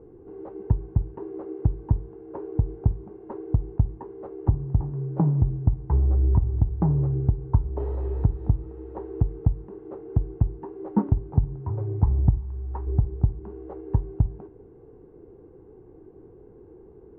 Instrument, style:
drum kit, latin